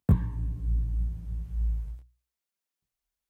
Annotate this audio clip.
808 double bass (21)A#
A, Note, BASS